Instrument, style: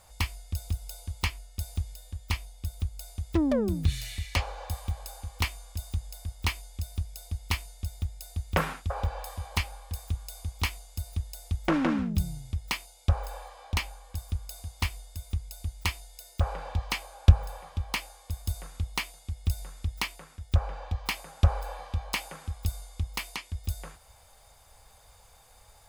drum kit, rock